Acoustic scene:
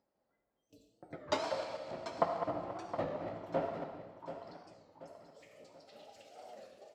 kitchen